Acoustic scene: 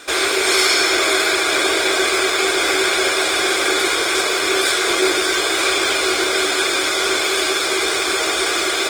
subway